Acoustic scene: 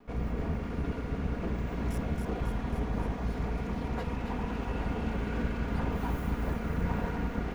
subway